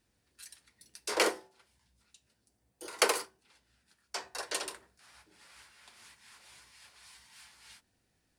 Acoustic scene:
kitchen